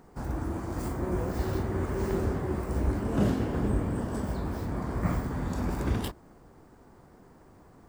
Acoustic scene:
residential area